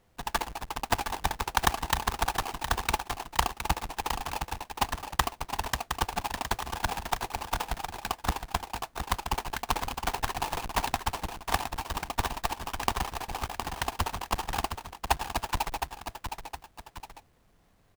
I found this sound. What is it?
Braille'n speak is a notetaker for blind people with Braille input and speech output. The development was discontinued. Here is an example how it sounds when someone is typing on it. Recorded with Zoom H1.